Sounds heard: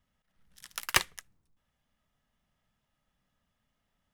crack, wood